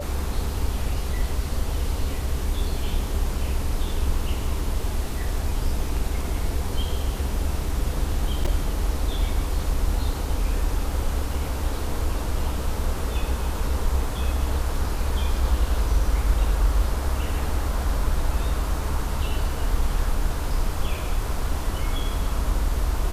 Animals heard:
Red-eyed Vireo